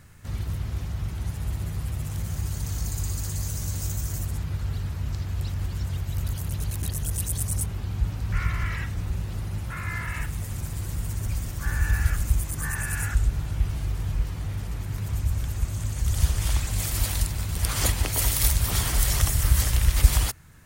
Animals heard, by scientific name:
Chorthippus biguttulus